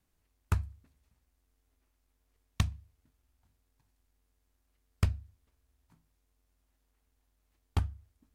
kicking a ball
ball, kicking